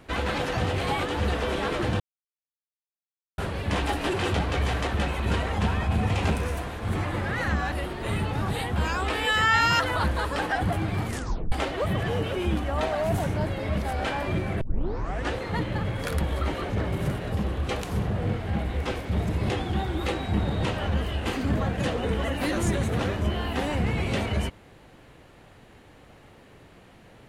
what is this
besaton por la educacion 05 - batucada constante
Besatón por la educación chilena, Plaza de Armas, Santiago de Chile, 6 de Julio 2011.
Batucadas.
armas, batucada, besaton, chile, crowd, de, educacion, estudiantes, plaza, protest, protesta, santiago